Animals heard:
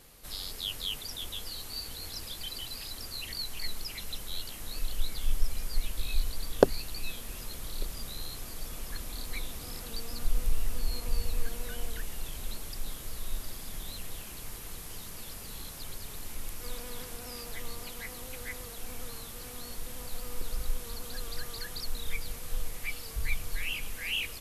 Chinese Hwamei, Eurasian Skylark